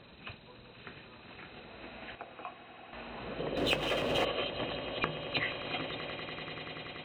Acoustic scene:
kitchen